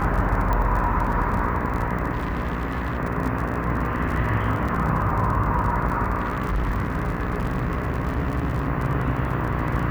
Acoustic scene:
street